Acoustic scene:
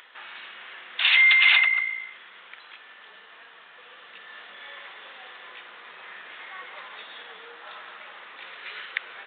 cafe